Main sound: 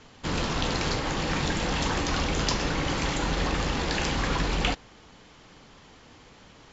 pump